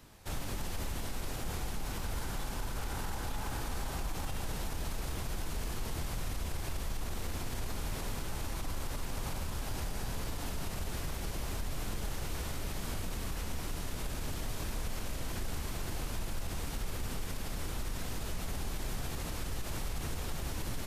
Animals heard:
Yellow-rumped Warbler